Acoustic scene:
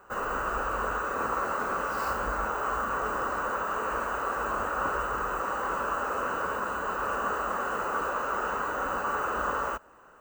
elevator